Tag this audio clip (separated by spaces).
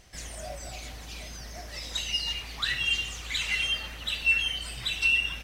jungle mexico sounds